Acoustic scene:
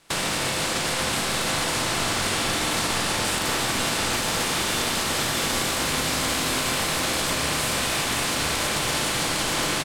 street